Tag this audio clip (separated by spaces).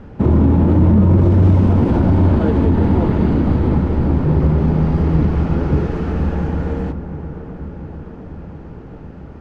street tram tramway city russia streetcar transport field-recording traffic